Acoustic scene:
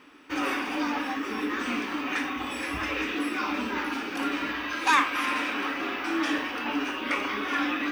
restaurant